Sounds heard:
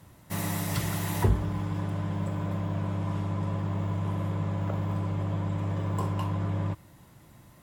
microwave, running water